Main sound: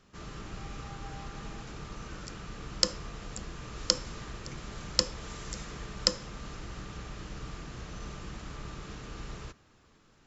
valve